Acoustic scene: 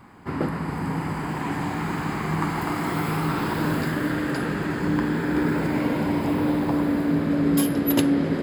street